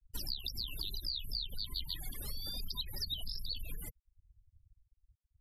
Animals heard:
Eurasian Skylark